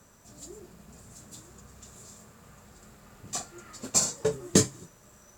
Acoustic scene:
kitchen